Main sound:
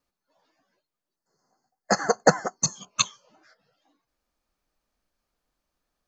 cough